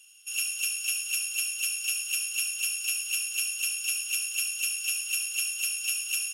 xmas bellis2 120BPM
xmas x-mas merry christmas bell bells carol snow winter holiday holy-night wonderland rudolph jingle chord music loop instrument interlude instrumental stereo trailer effect sfx soundeffect fx noise intro lights santa
Domain, instruments, made, No, Public, required, vst